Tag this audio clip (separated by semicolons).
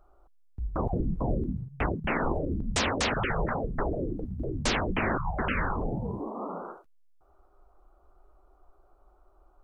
digital; synthetic; additive; synth; synthesizer; weird; noise